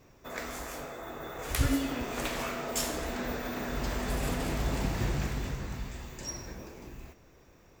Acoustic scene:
elevator